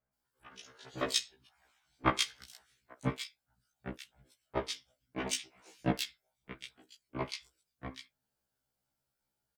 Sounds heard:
walk and footsteps